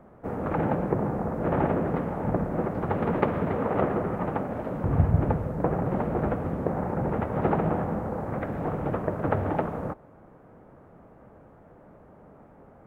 distant fireworks 2019 NYE open field Komarno CsG
New Years Eve in Komarno. Close and echoy distant fireworks D100
bang, bangs, celebration, explosion, fireworks, new-year, new-years-eve, pyrotechnics